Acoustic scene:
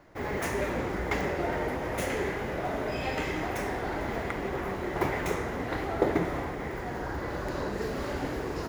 subway station